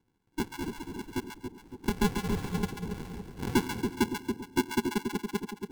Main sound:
laughter